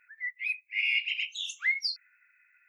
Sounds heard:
bird, wild animals, animal